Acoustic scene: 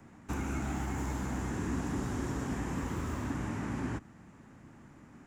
street